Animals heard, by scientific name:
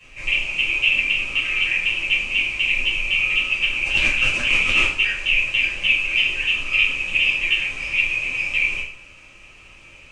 Boana bischoffi, Leptodactylus latrans, Scinax perereca, Sphaenorhynchus surdus